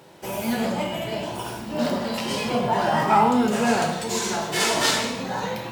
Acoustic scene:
restaurant